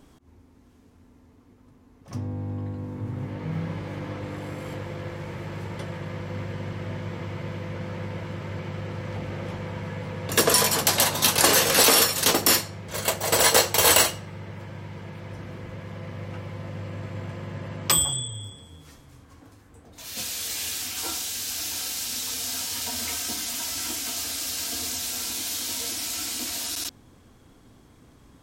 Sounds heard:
cutlery dishes, microwave, running water